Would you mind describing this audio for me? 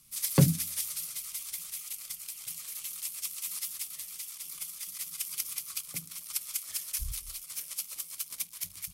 mysounds-Yael-bouteille gros sel
bottle with salt
france, saint-guinoux